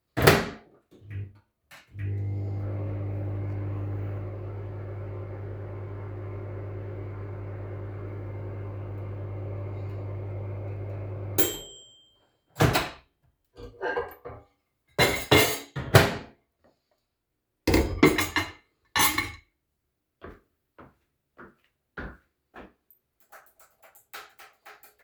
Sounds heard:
cutlery dishes, footsteps, keyboard typing, microwave